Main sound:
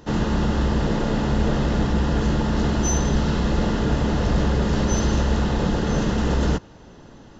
fan